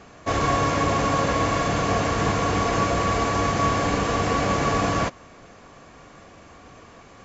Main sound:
fan